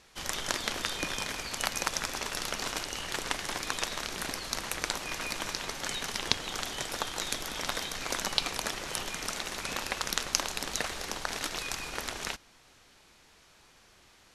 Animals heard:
Iiwi